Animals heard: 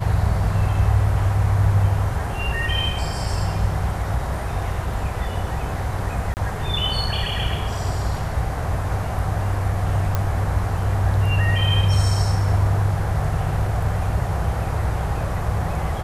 Wood Thrush